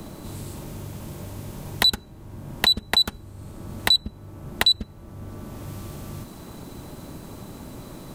Pressing coffee machine buttons and they peep. This is DeLonghi coffee machine.
XY-Stereo.